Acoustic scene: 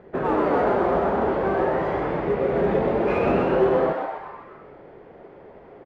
crowded indoor